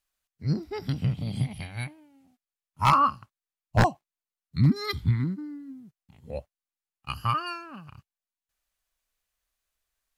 Crazy Man Noises 2
A man peeking out of a hole in the ground. Talk to him, hm?
vocal, male, strange, voice, man, crazy, funny, rpg